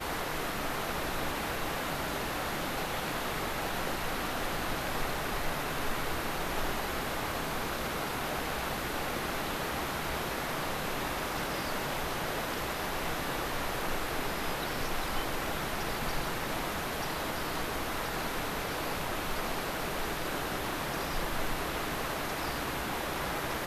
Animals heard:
Rock Wren, White-crowned Sparrow